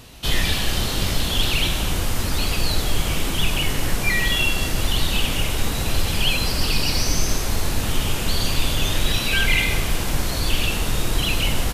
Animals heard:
Black-throated Blue Warbler, Eastern Wood pewee, Ovenbird, Red-eyed Vireo, Wood Thrush